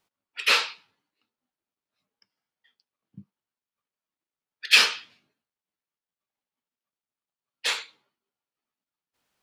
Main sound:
sneeze